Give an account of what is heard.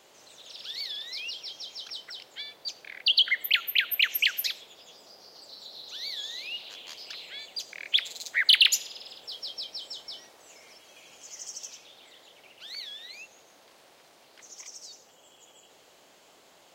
Spring pine forest ambiance recorded around 10am near Hinojos, S Spain. Nightingale, Serin and Chaffinch among other birds, soft wind on trees and some insects flying. The bird in this sample does not perform spectacularly (maybe because the weather was relatively cold all through May, with temperatures 10C lower than usual) and as a result it mixes nicely with the songs of the other bird species (as a rule Nightingales beat other species only too well, which I dislike). Sennheiser MKH30+MKH60 into Shure FP24 and Edirol R09 recorder.